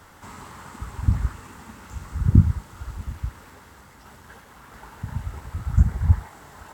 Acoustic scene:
street